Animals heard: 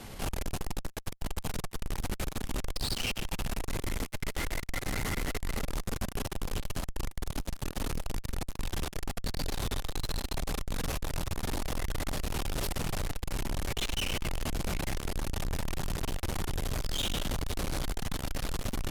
Blue-headed Vireo, Eastern Wood pewee, Ovenbird, White-breasted Nuthatch